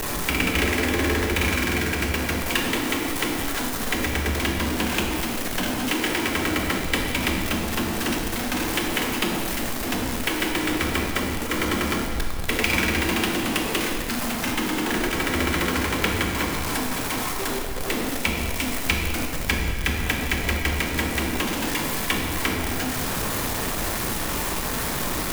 Creaky door
I noticed one night my broken metallic glass screen door was making quite a ruckus in the wind. I grabbed my Zoom H1 and a roll of duct tape and taped it to the interior portion of the door. Plenty of good stuff to pull from here, IMO. Hope you can get some use out of this one. Enjoy.
creaky, creepy, door